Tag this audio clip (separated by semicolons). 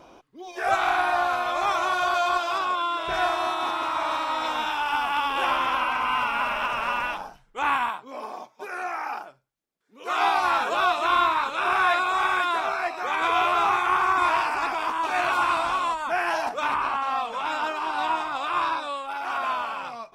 sad; cheer; victory; english; game; group; speak; vocal; shout; chant; happy; scream; voice; language; cartoon; animal; game-voice; character